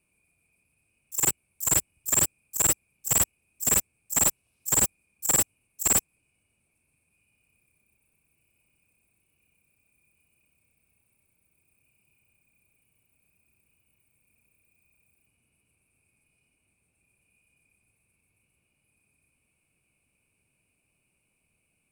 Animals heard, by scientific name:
Pholidoptera aptera